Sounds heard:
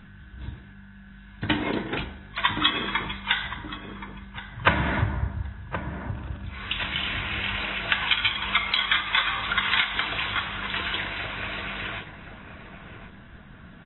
cutlery dishes, running water, wardrobe drawer open close